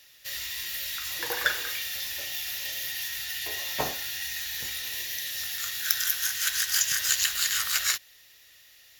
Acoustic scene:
restroom